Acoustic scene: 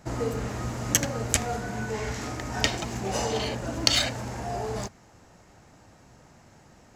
restaurant